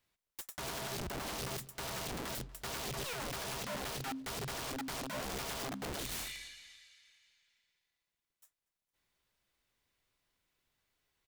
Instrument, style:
drum kit, hiphop